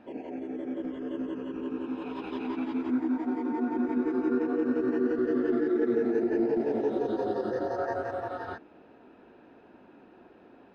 Hell's Oscilator
Haunting army of lost souls flying around your head
oscilator, dark, drone